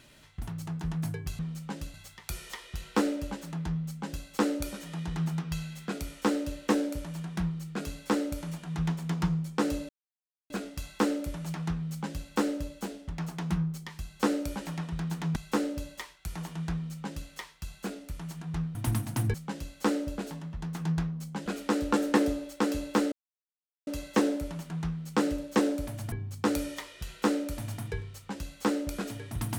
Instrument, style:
drum kit, latin